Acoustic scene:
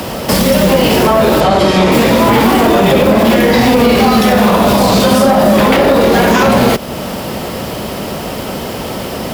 crowded indoor